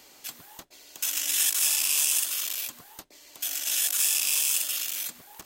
atari printer
very loud atari matrix printer